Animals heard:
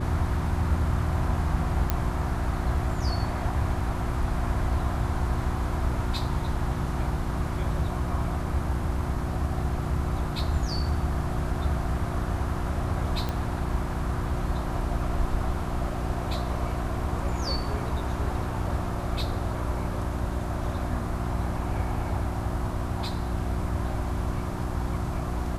Red-winged Blackbird